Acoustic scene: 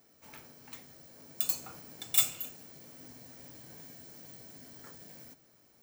kitchen